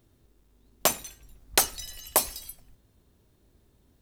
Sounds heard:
glass